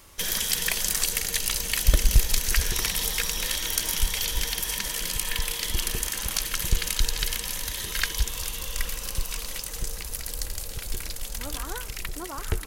Al parc d' en fondo d' en peixo, de tots els sorolls hem decidit fer el de la font i l' aigua sortint a pressiò, ya que es un soroll bonic i relaxant.